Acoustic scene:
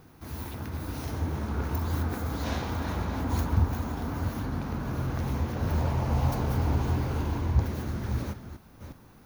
street